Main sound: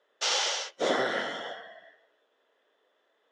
sigh